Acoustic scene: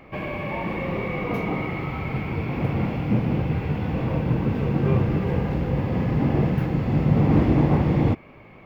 subway